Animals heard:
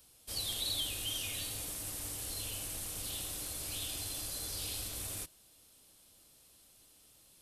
Red-eyed Vireo, Veery